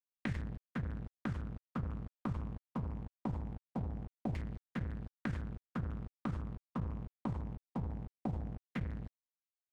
PapDrum 1 4/4 120bpm
This is part 1 of the same drum line from a recent song I made.
4, 120-bpm, hard, techno, quantized